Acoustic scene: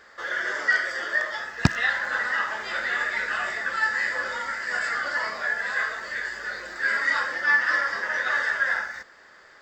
crowded indoor